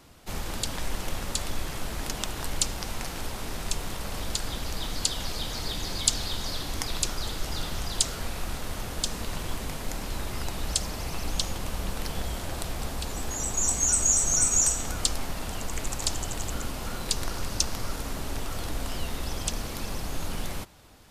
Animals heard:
American Crow, Black-and-white Warbler, Black-throated Blue Warbler, Ovenbird, Unknown